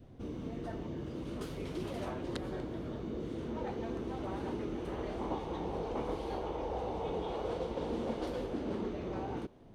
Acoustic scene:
subway